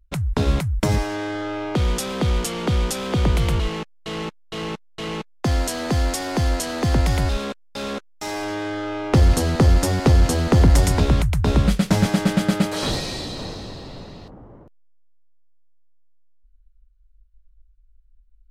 "4 JaTuRuS"
indie rock band in cartoons 3D animation #Blender3D
modeling and video editor from Blender.
music sound from LMMS.
Blender, indies, LMMS